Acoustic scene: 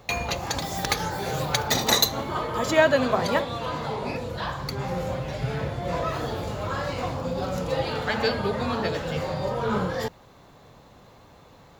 restaurant